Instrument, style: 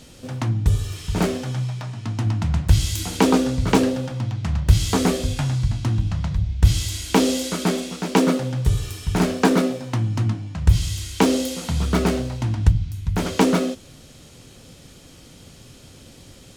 drum kit, rock